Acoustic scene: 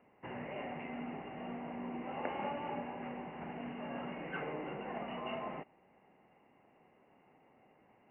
cafe